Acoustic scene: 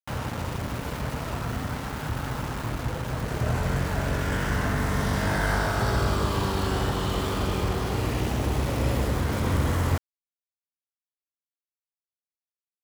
street